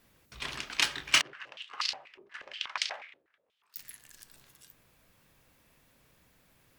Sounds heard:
tools